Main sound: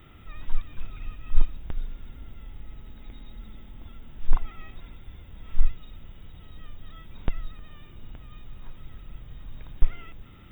mosquito